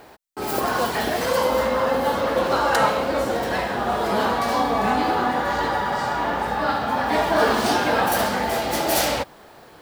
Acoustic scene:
cafe